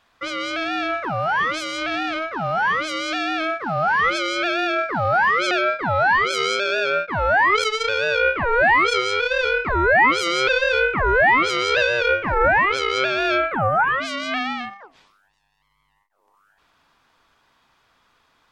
third, stuck with an alien,(small room)
3, homemadevocoder, vocodervice1